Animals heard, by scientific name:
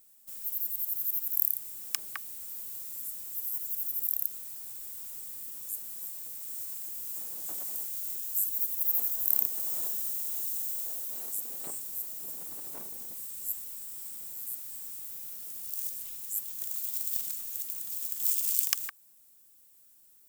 Platycleis affinis